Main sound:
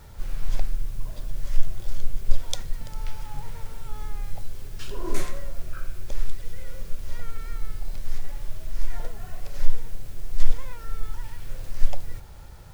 mosquito